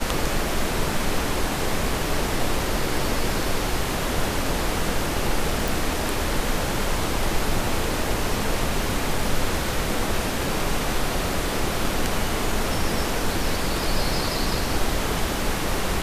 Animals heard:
Brown Creeper, Yellow-rumped Warbler